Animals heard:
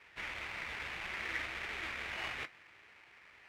Hermit Thrush